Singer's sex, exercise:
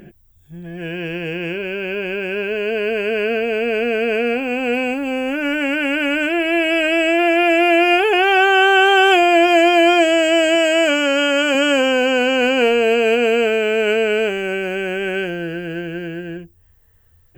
male, scales